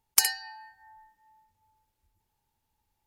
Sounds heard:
chink and clink, glass